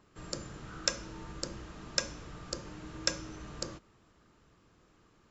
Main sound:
valve